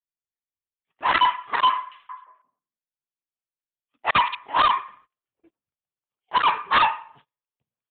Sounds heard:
dog, domestic animals and pets, animal